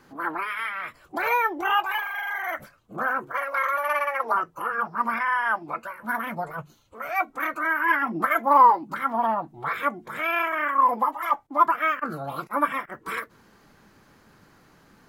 goblin cheer
Onlooking Goblins cheering in a fight. Recorded on Zoom H2, only effect: raised voice by three semi-tones.